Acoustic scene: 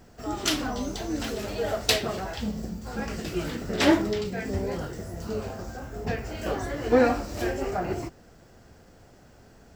crowded indoor